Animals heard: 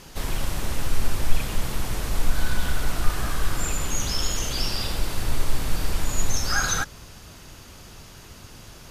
American Crow, Brown Creeper, Ovenbird, Purple Finch